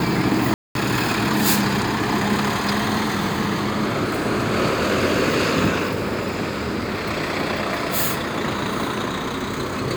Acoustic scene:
street